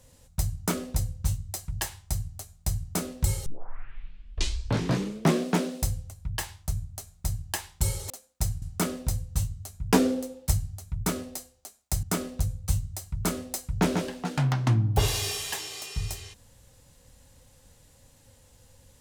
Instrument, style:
drum kit, rock